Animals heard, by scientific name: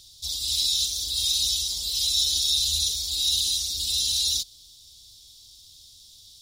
Psaltoda plaga